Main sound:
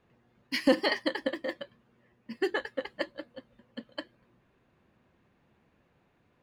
laughter